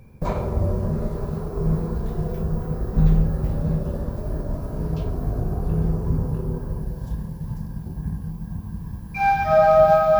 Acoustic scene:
elevator